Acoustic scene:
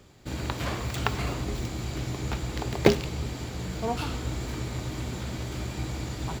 cafe